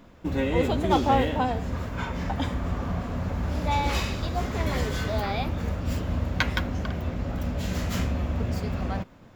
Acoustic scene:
restaurant